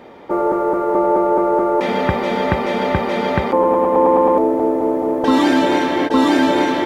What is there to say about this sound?
Bend Upwards (140 bpm)
Tape music, created in early 2011